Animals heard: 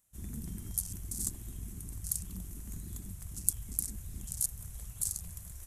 Black-capped Chickadee, Red-eyed Vireo